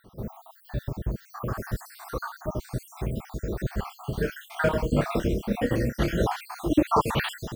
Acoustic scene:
elevator